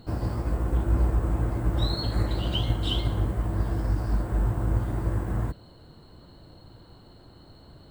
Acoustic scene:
park